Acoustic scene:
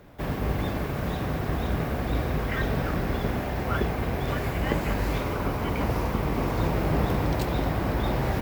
residential area